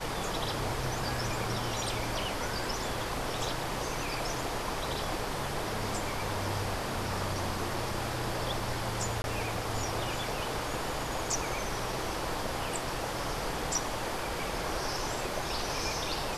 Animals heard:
Rufous-breasted Wren